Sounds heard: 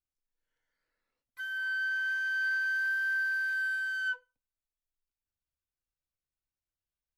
wind instrument and woodwind instrument, musical instrument, music